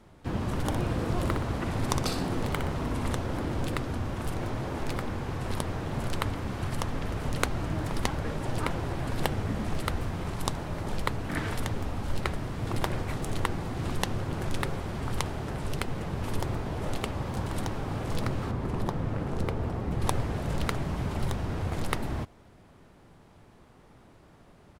Walking through some medium deep sand along the shoreline. Waves and Water.
beach, flip-flops, ocean, sand, seaside, walking